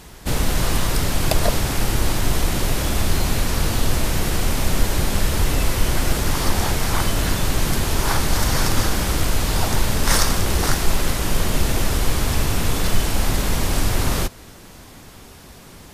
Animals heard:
Hermit Thrush